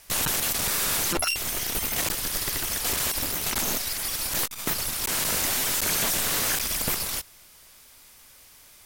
Glitch - Star OCean
These Are Some Raw Data. Everyone Knows that Trick, Here's My take on it, Emulators (your Favorite old school RPG's), Open LSDJ in Audacity, Fun Fun.
cyber, distortion, glitch, data, snes, audacity